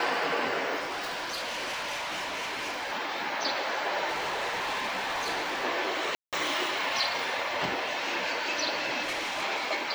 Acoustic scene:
park